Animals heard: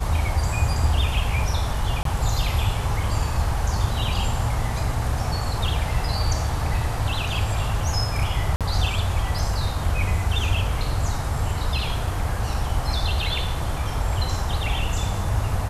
Gray Catbird, Red-eyed Vireo